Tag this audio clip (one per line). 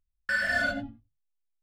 weird
abstract
resonance
sound-design
typing
computer
splash
button
push
digital
freaky
alarm
beep